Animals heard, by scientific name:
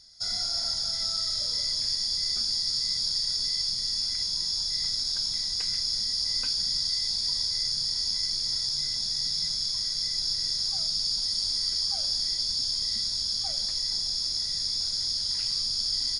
Physalaemus cuvieri